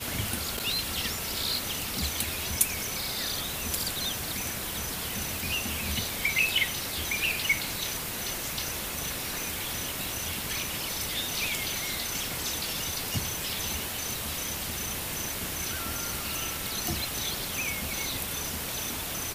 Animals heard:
Common Bulbul